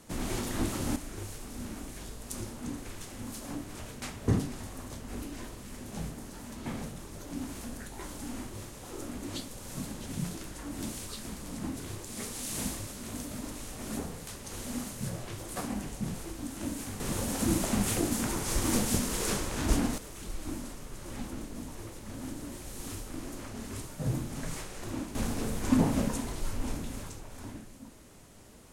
recorded with a olympus LS-11 in a barn
horse, barn